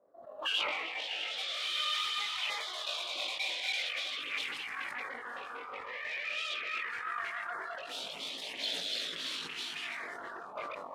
chicken shed 7 files stiched
7 takes from the chicken pen.
Field-Recording, Birds